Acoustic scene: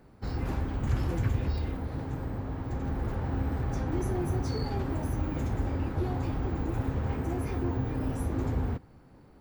bus